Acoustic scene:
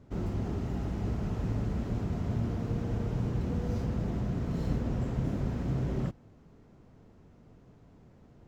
subway